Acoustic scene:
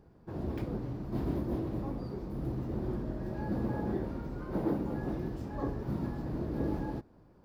subway